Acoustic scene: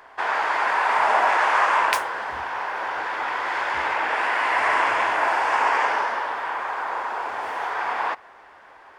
street